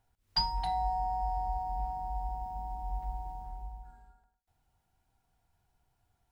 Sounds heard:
doorbell, door, domestic sounds and home sounds, alarm